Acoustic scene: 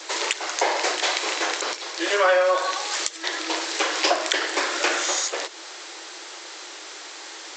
restaurant